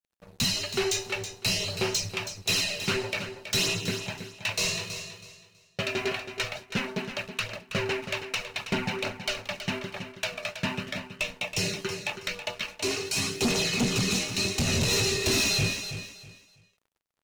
So, this file, the two to follow, are just me beating on a snare drum
and some other percussion stuff. The beats are stupid, but they're
really just meant to be sample sources.
diy, drum, homemade, sounds